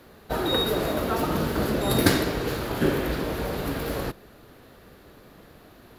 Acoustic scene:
subway station